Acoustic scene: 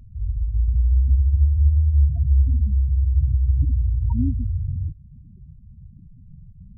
car